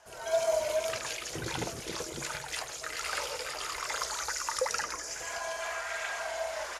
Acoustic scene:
kitchen